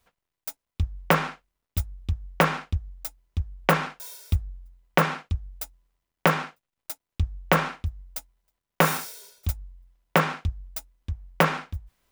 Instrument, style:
drum kit, rock